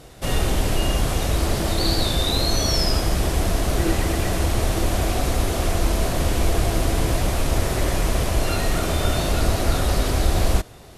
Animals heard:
American Crow, Red-winged Blackbird